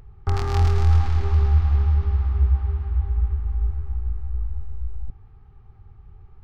Obscure SFX - Hit #1
Hit, Sine, Poatao, SFX, Bass, 1, Obscure